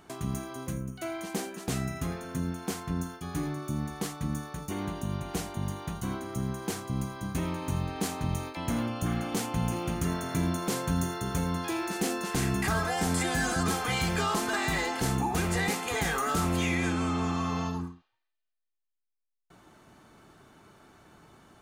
regal bank infomercial
This is a clip I created for the play/production 'Chickens'. This clip was used in the scene where a commercial was required and used as a background clip while the actor recited the ad for this commercial.
commercial, bank, tune